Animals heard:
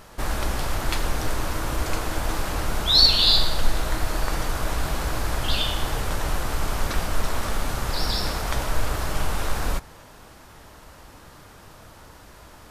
Eastern Phoebe, Red-eyed Vireo